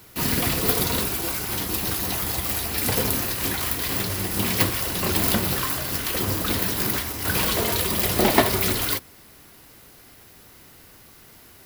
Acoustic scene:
kitchen